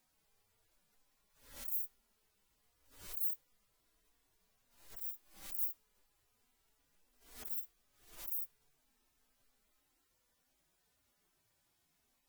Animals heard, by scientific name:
Ephippiger ephippiger